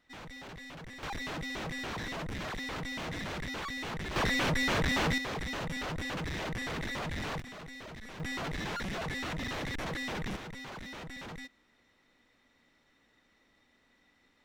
Glitch Beat 5
glitch, coleco, murderbreak, rythmic-distortion, circuit-bent, core, bending, just-plain-mental, experimental